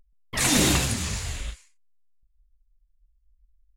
Laser Sword Turn On 2
Sci-fi laser sword sound effects that I created.
To record the hissing sound that I added in the sound effect, I ran the bottom of a cooking pan under some water, and then placed it on a hot stove. The water hissed as soon as it hit the hot stove top, making the hissing sound.
Hope you enjoy the sound effects!
futuristic, starwars, sword, lightsaber, energy, laser, weapon, sci-fi